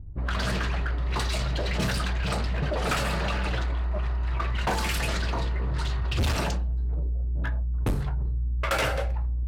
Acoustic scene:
kitchen